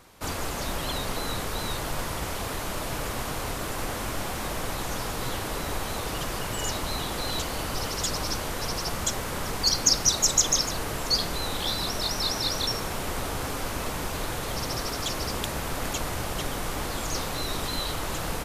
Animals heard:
MacGillivray's Warbler, Mountain Chickadee, Wilson's Warbler